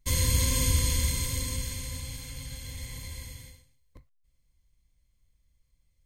cinematic, mid, uplift, processed, soundhack, phasevocoding, granular, maxmsp, live
cinematic, granular, soundhack